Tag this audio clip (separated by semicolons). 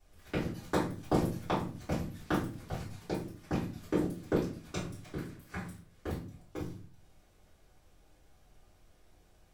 footstep; footsteps; step; steps